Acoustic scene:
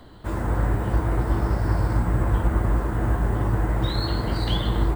park